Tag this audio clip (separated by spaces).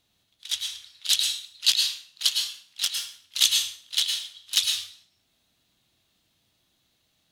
viento Cascos mar